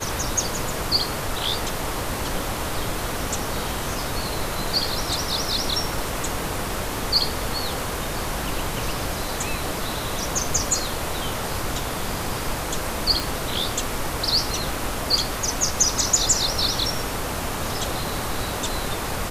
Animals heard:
Dusky Flycatcher, MacGillivray's Warbler, Mountain Chickadee, Wilson's Warbler